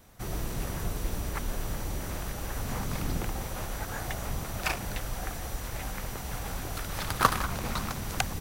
Fotja i altres
Coots in the Delta of Llobregat. Recorded with a Zoom H1 recorder.
Coots, fotja, altres, Deltasona, Llobregat